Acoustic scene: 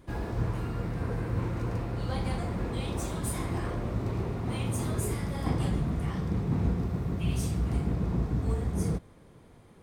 subway